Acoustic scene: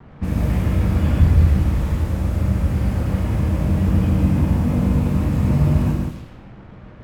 bus